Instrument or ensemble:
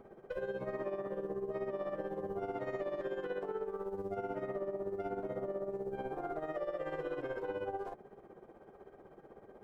wind octet